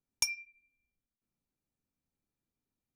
glass cling 08
clinging empty glasses to each other